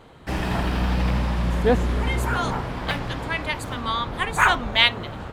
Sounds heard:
dog, domestic animals and pets, animal